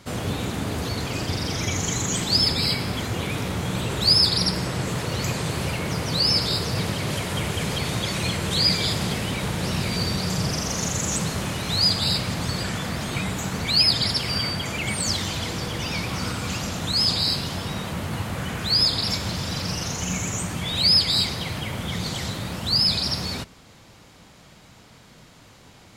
EasternPhoebeCreeksideApril10th2013LakeMurphysboro
A recording of an Eastern Phoebe, made near a creek in a typical Midwest Oak/Hickory/Sycamore forest.
This very unique, two-note call, which you may have heard before, is, in my opinion, very beautiful despite it's short duration. Despite this bird's non-colorful plumage, his song makes up for it!
Recording made on April 10th, 2013 around 6:45 in the morning about 15 feet from a small creek. My recorder, the Zoom H4N, was mounted on a tripod in the middle of the creek. I was using the H4N's built-in microphones. Volume level was 80 (on a scale of 100 being the maximum)